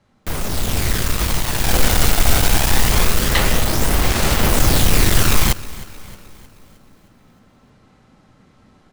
old elevator door open close
An old elevator door closing and opening a few times. Good for cutting out bits from. Recorded with Zoom H4n, close.